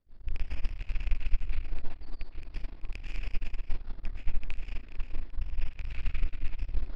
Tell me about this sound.
Caida de rio
Lo grabe en un rio cerca de UIO-Ecuador.